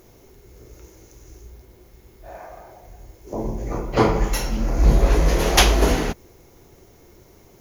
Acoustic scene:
elevator